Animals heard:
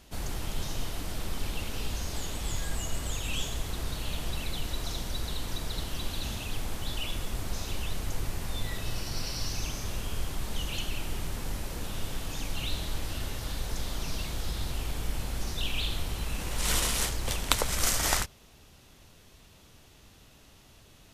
Black-and-white Warbler, Black-throated Blue Warbler, Eastern Wood pewee, Ovenbird, Red-eyed Vireo, Wood Thrush